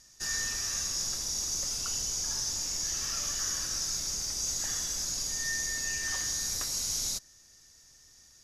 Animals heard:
Cinereous Tinamou